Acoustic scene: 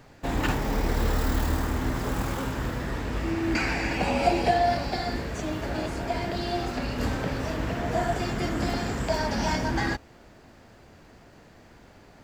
street